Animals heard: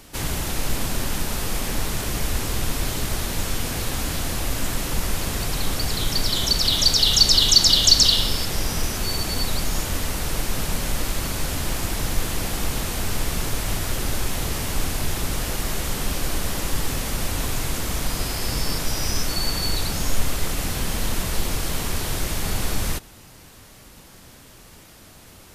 Black-throated Green Warbler, Ovenbird